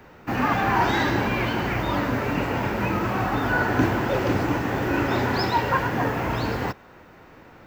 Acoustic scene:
park